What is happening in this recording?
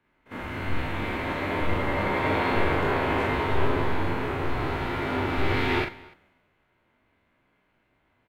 Working on an animation that has a plane crash.
Bits from: